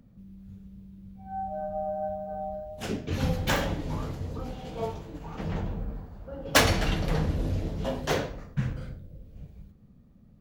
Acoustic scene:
elevator